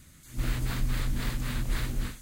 Golden wall texture exploration, small and isolated room.